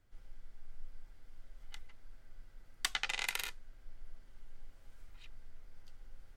4-Sided Die Rolled on Wood Table
A plastic 4-sided die rolled on a wooden table.
wood, die